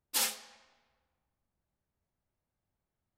One of a pack of sounds, recorded in an abandoned industrial complex.
Recorded with a Zoom H2.
city, clean, field-recording, high-quality, industrial, metal, metallic, percussion, percussive, urban